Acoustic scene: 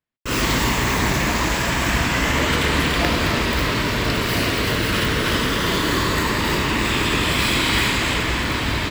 street